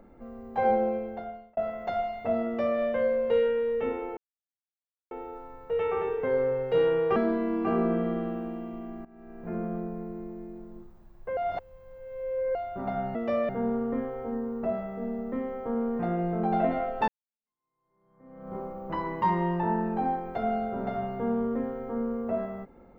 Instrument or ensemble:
solo piano